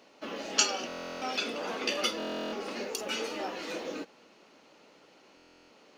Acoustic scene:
restaurant